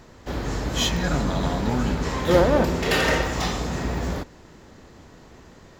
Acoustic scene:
cafe